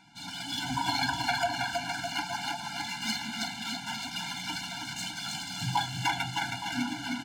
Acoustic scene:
kitchen